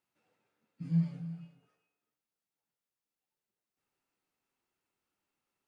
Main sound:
sigh